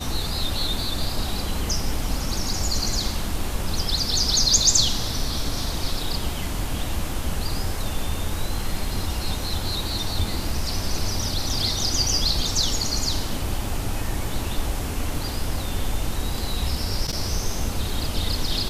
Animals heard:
Black-throated Blue Warbler, Chestnut-sided Warbler, Eastern Wood pewee, Mourning Warbler